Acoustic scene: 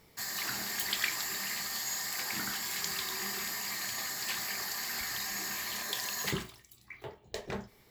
restroom